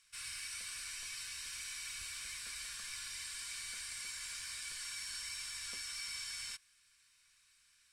Electric Kettle Shriek
An electric kettle starting to boil - it has a high-pitched shrieking effect great for layering into sound design. I've used this in a couple horror trailer pieces. Enjoy!
Recorded with a Zoom H4n.
coffee, sound-design